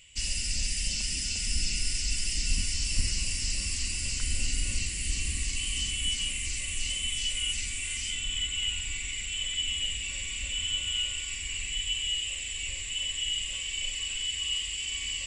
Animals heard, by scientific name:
Boana lundii